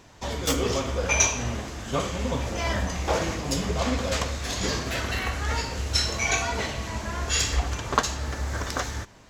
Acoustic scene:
crowded indoor